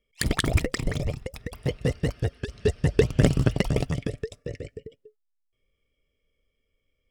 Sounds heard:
gurgling, water